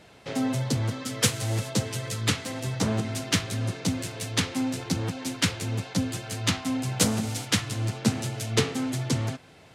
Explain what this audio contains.
Electronic future loop.
Synth:Ableon L,Silent1,Synth1,Kontakt.
acid, bounce, club, dance, dub-step, effect, electro, Electronic, future, house, loop, minimal, original, panning, rave, techno, track, trance